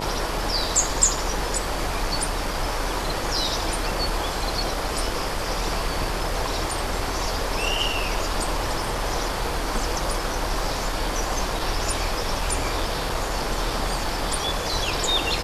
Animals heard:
Rufous-breasted Wren, Rufous-capped Warbler, Yellow-bellied Elaenia